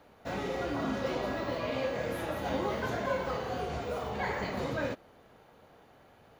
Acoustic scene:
crowded indoor